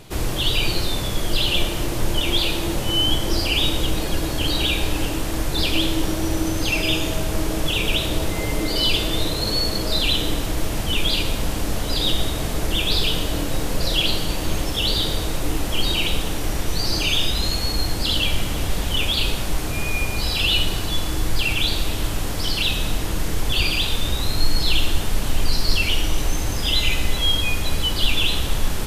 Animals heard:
Black-throated Green Warbler, Eastern Wood pewee, Hermit Thrush, Red-eyed Vireo